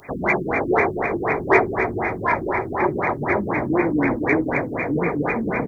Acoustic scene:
subway station